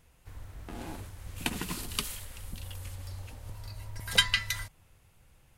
110816-cooking sausage in langenfeld
16.08.2011: seventeenth day of ethnographic research about truck drivers culture.Langenfeld in Germany. Pause. Cooking sausage inside the truck cab. Sound of pouring water and camping stove.
cooking, rattle